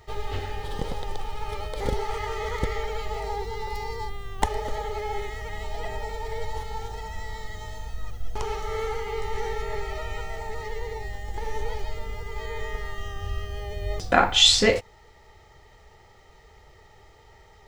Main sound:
mosquito